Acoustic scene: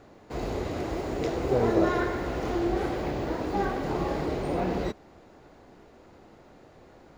crowded indoor